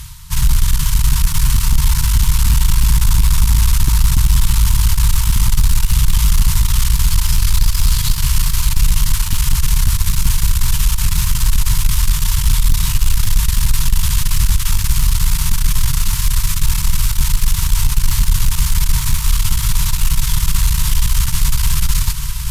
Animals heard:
Common Yellowthroat